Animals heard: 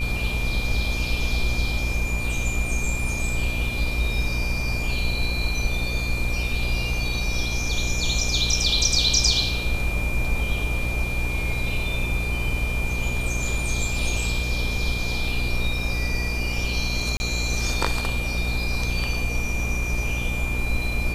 Blackburnian Warbler, Hermit Thrush, Northern Parula, Ovenbird, Red-breasted Nuthatch, Red-eyed Vireo, Winter Wren